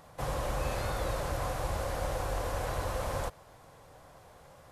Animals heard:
Gray Catbird